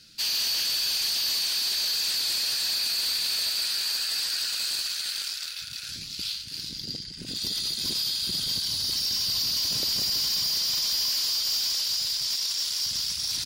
plastic rainstick 002
Sound of small metallic balls passing through a plastic rainstick.
fx, pal-de-pluja, palo-de-agua, palo-de-lluvia, percussi, percussion, pl, plastic, rain, rainstick, shaker, sound-effect, stic, stico